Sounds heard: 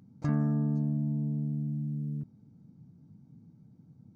electric guitar, strum, guitar, plucked string instrument, musical instrument, music